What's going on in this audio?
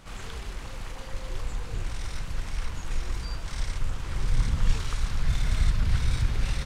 collab-20220426 ParcGuineuetaPlacaCentral Birds Water Dogs Kids Nice Complex
Urban Ambience Recording in collab with La Guineueta High School, Barcelona, April-May 2022. Using a Zoom H-1 Recorder.
Water, Kids, Dogs